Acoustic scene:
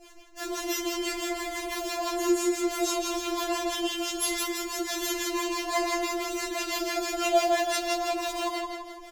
restaurant